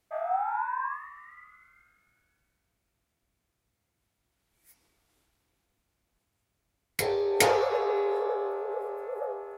Two Man Saw - Single Hits 2
1.5 meter long crosscut two-man saw with wooden handles being hit at different strength levels, various hit tail alterations and manipulations as the body of the saw is being bent or shaken. Occasional disturbance in the left channel due to unexpected recording equipment issues.